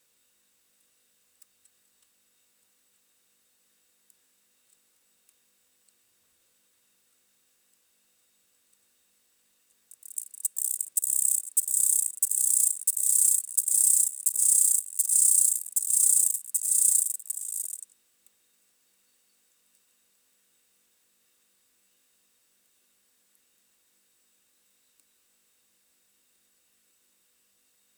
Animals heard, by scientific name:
Chorthippus mollis